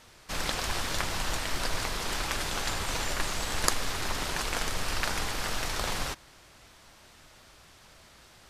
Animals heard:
Blackburnian Warbler